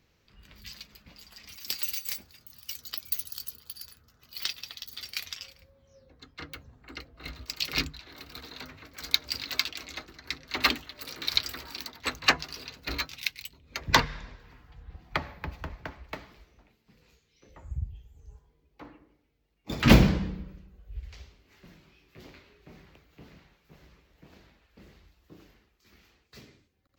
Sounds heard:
door open close, footsteps, keychain